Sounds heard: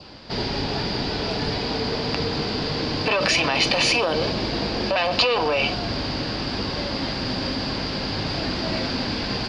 subway and metro and underground, rail transport, vehicle